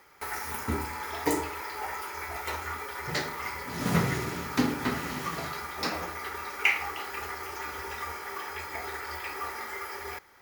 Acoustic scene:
restroom